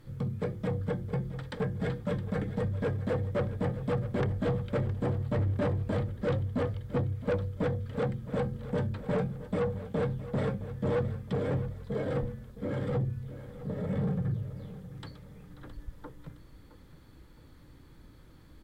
fan stop
Contact mic on the rafter of a covered patio with a ceiling fan. I'm stopping the fan by banging my finger against the blades
bang, banging, rasp, rasping, rhythm, rhythmic, scraping, thump, thumping, whirring, wood, wooden